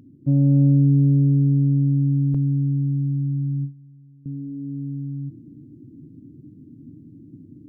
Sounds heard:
bass guitar, guitar, plucked string instrument, musical instrument, music